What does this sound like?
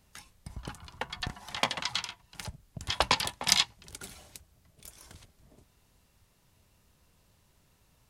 Rummaging through objects